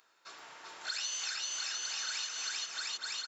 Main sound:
slide rail